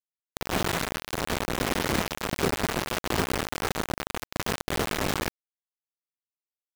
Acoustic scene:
subway